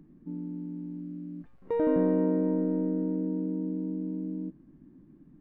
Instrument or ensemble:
electric guitar